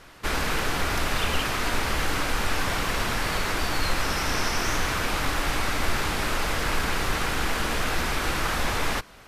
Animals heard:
Black-throated Blue Warbler, Red-eyed Vireo